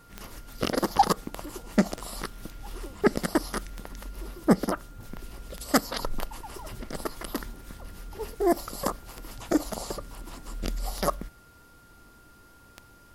bunny right ear
Bunny has his right ear stroked and purrs.
gurgle, purr, rabbit, snuffles, wheeze